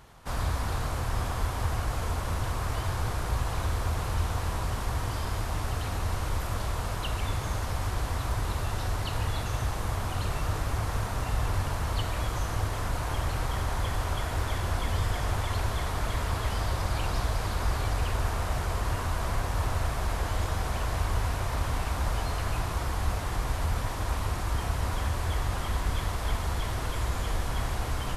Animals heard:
Gray Catbird, Northern Cardinal